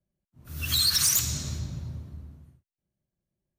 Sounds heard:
squeak